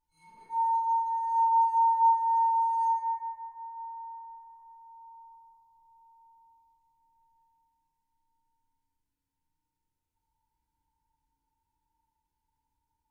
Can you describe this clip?
glass - singing wine glass - empty 02
Sliding a finger around the rim of a wet wine glass, which is empty.
glass, liquid, resonant, resonate, resonating, ring, ringing, sing, singing, slide, tonal, tone, water, wet, wine, wine-glass